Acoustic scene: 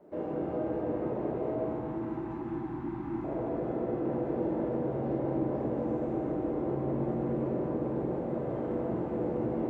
subway